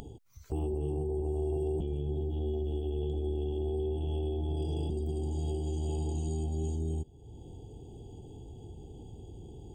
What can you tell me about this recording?
Deep voice 01
Recorded a monks chanting myself and edited on audition
Buddha, Buddhism, chant, Deep, mantra, meditation, monastery, monk, monks, Singing, Thorat, Voice